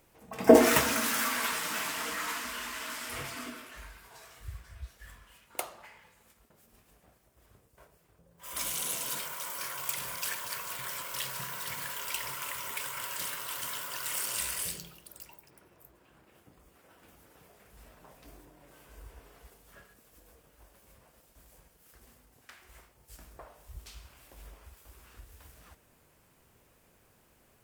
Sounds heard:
footsteps, light switch, running water, toilet flushing